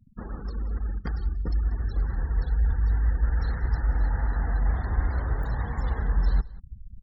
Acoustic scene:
street